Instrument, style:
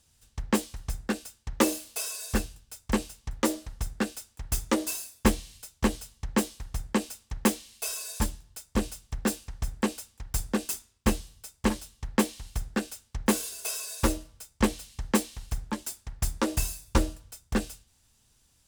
drum kit, neworleans